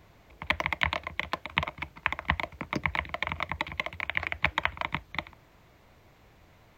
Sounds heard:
keyboard typing